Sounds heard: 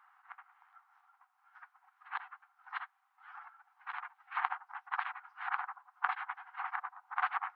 footsteps